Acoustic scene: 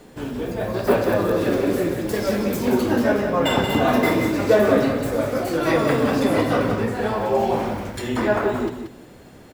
restaurant